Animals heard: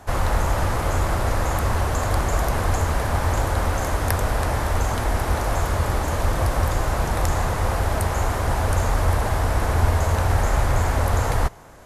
Northern Cardinal